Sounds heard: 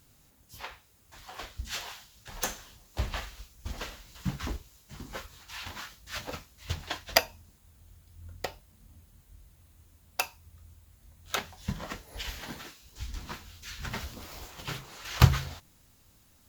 footsteps, light switch